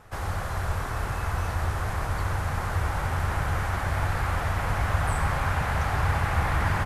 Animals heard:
unidentified bird